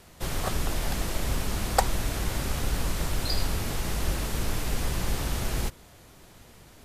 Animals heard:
Yellow-bellied Flycatcher